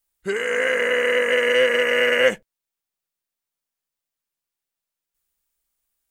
Alex-PitchedScream1
Pitched Scream recorded by Alex